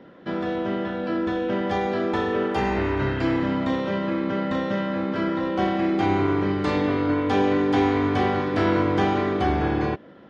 Piano 8 bar 140bpm *1
an 8 bar that could loop. Thought I'd record at 140 bpm and see if it could sneak into someones dubstep track